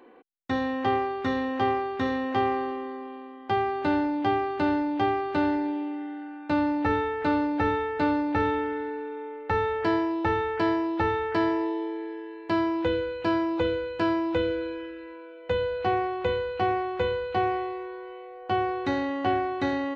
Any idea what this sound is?
Circle Of Fifths starting from Middle C to c